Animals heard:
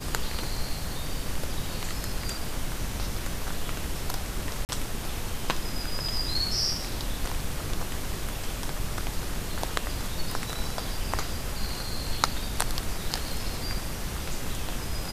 Black-throated Green Warbler, Red-eyed Vireo, Winter Wren